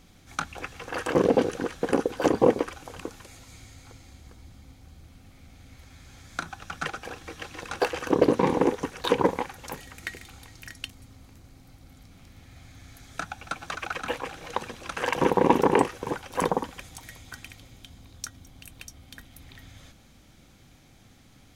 coffee boiling
I recorded the sound of coffee machine boiling
boiling, machine, mtc500-m002-s14, coffee